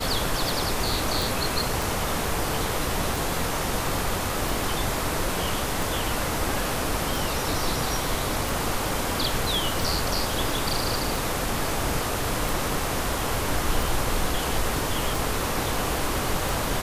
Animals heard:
Fox Sparrow, MacGillivray's Warbler, Mountain Quail, Olive-sided Flycatcher, Western Tanager